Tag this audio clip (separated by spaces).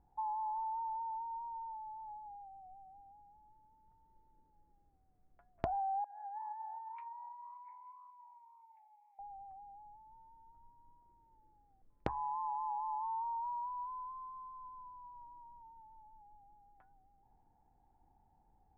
Saw Hand not-bowed slow-attack